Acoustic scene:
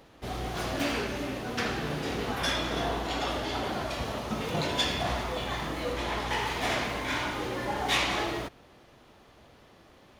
restaurant